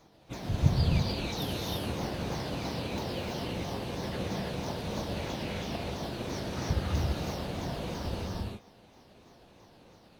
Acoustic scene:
park